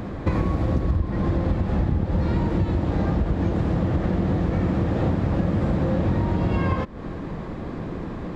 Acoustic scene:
park